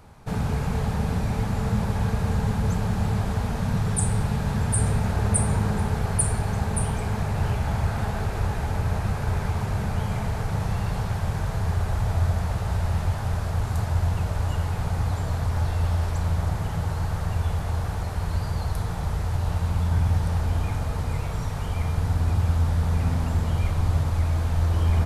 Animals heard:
American Robin, Eastern Wood-Pewee, Ovenbird